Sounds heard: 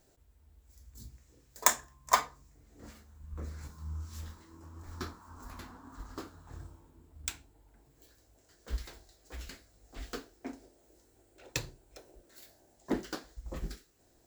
footsteps, light switch